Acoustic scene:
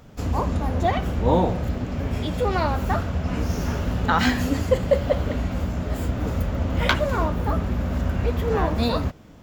restaurant